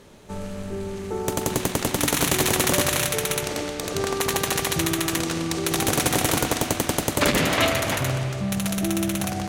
Soldiers Flashback
Solderers flashback is a short piece that was created for a trailer, best to do some voiceover.
combat, flashback, war